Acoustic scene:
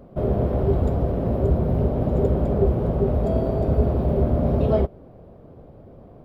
bus